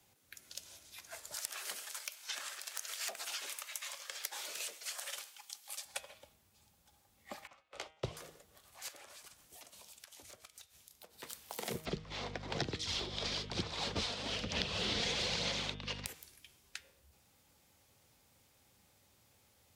Recorded with a Behringer B-1, this is the sound of an old book being handled.